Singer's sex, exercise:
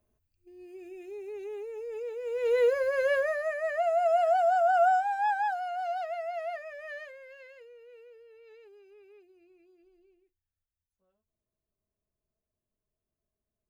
female, scales